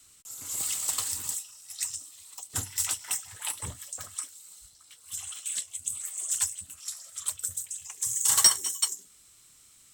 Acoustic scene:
kitchen